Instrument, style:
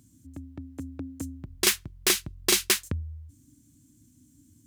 drum kit, rock